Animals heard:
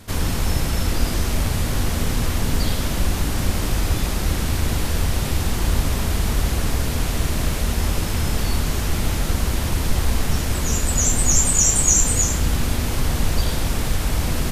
Black-and-white Warbler, Black-throated Green Warbler, Yellow-bellied Flycatcher